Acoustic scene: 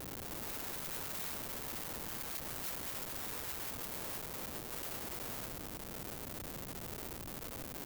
park